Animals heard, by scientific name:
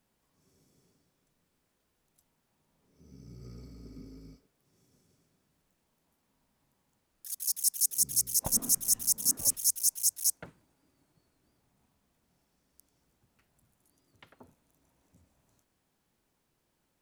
Pholidoptera frivaldszkyi